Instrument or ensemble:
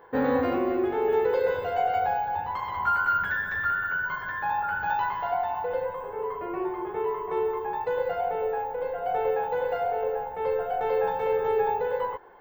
solo piano